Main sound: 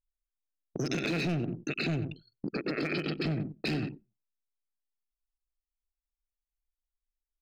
throat clearing